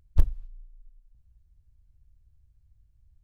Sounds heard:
thump and thud